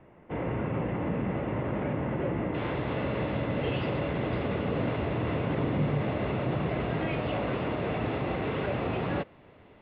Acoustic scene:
subway